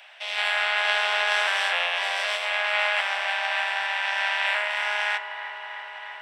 derived from a song about Francois, he is someone's cat :)
funny, vocoder